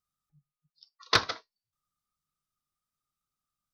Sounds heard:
slam, door, domestic sounds and home sounds